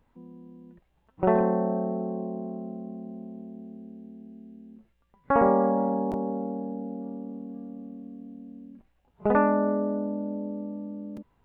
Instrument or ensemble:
electric guitar